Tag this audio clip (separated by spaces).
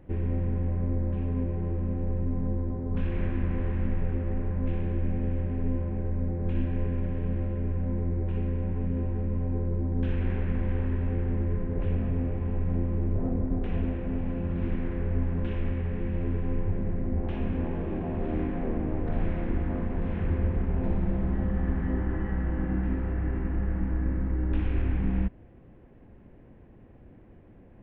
dream space digital divine synth sweet reaktor organ ambient evolving granular freaky drone artificial horror dreamy multisample electronic pad soundscape smooth experimental